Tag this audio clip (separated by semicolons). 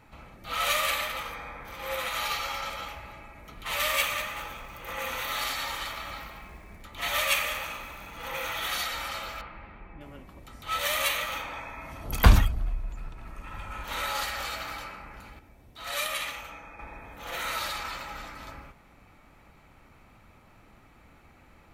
creak; creaking; creaky; door; door-creaking; hinge; rusty; squeak; squeaky